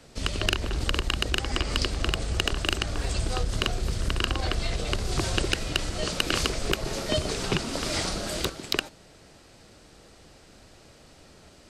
Horrible idea, put DS-40 in cart and let the vibrations distort and create a pseudo earthquake (sans people screaming and shit breaking). I rolled the bass off a bit, roll it back yourself.
christmas, field-recording, rumble, shopping